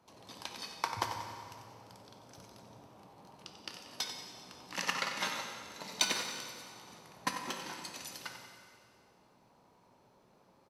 Glass Steps
A long, raw, unedited clip of footsteps on broken glass. Field recorded with no post filtering.